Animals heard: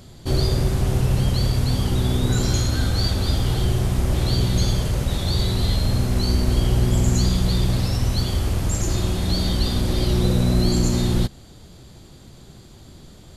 American Goldfinch, Black-capped Chickadee, Downy Woodpecker, Eastern Wood-Pewee